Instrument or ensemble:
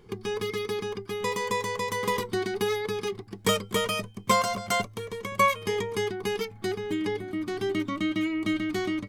acoustic guitar